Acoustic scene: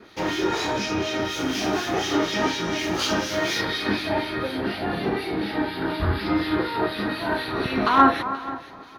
restaurant